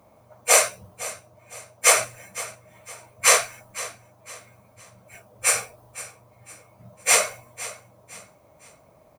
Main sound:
sneeze